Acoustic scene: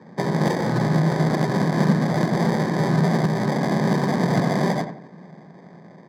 restroom